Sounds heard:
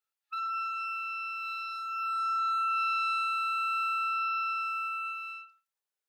wind instrument and woodwind instrument, musical instrument, music